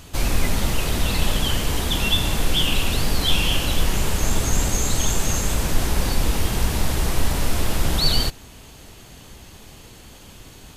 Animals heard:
Black-and-white Warbler, Eastern Wood pewee, Red-eyed Vireo, Rose-breasted Grosbeak, Scarlet Tanager